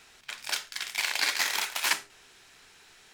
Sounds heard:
domestic sounds and home sounds